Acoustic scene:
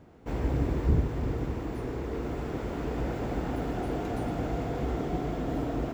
subway